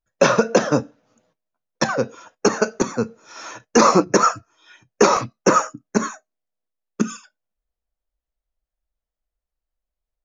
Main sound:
cough